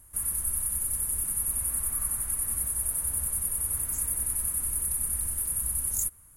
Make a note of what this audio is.
dramalj croatia on the hill above the village
Recorded in the forest on the hills above Dramalj, a small village next to Crikvenica, Croatia on 2007-06-24. You can hear cicadaes, crickets, and some cars passing the nearby priority road.
Location:
Recorded using Rode NT4 -> custom-built Green preamp -> M-Audio MicroTrack. Unprocessed.